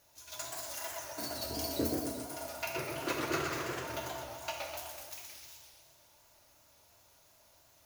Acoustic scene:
kitchen